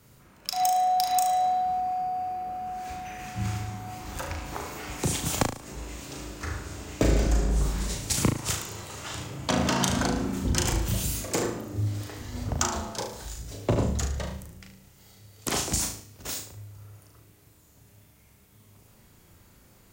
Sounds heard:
bell ringing, door open close